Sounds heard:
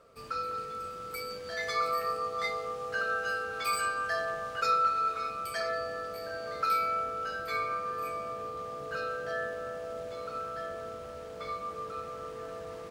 wind chime, chime, bell